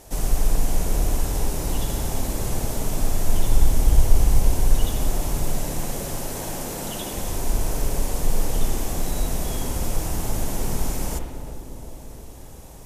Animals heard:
Golden-crowned Kinglet, Mountain Chickadee, Western Tanager